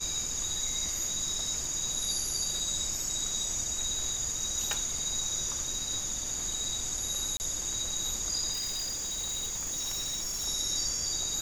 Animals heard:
Hauxwell's Thrush